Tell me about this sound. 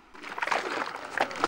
Water bottle 3
3, bottle